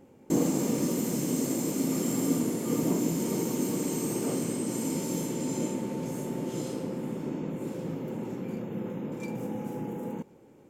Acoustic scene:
subway